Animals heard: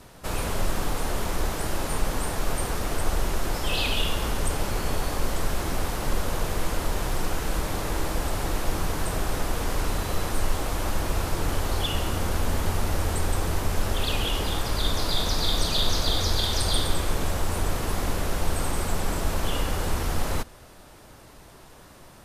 Eastern Chipmunk, Ovenbird, Red-eyed Vireo